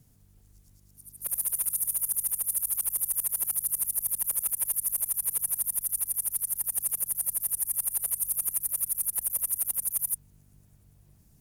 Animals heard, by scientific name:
Pholidoptera frivaldszkyi